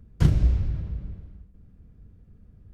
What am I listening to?
Large drum strike, suitable for film, film score, trailer and musical tracks.
Made by closing a car door in an empty underground parking, with some eq and dynamics processing.